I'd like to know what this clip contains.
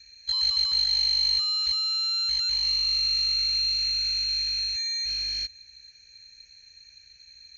circuit bending baby radio fm
bending, fm, circuit, baby, radio